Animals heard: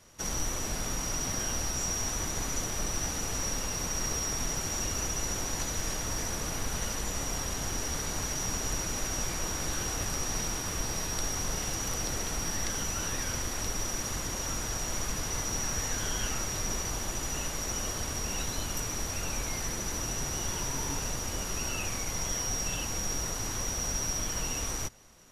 Common Buzzard, Kikuyu White-eye